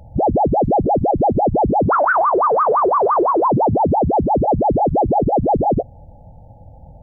Violin thru FX pedal
Violin through filter fx on Line 6 pedal.
synth, noise, violin, ambient, filter